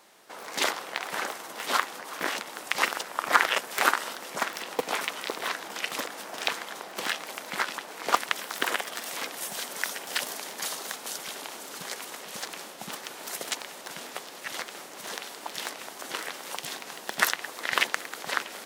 Going on a forest road gravel and grass
Recording while we're walking on a forest road
with both gravel and grass.
footstep, step, footsteps, steps, walking, forest, walk, grass, foot, gravel, feet